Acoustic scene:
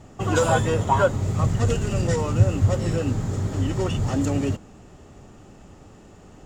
car